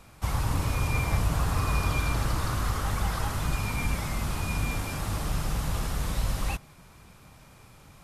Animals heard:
Sulphur-breasted Bushshrike